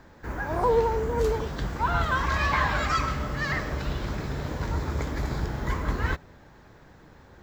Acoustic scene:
park